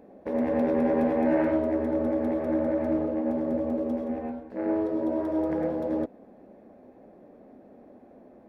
Baritonsaxophone-multitromble-2
Baritonsaxophone, low, tiefer. grow...
07, 12, 2017